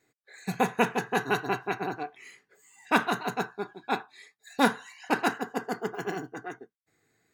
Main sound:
laughter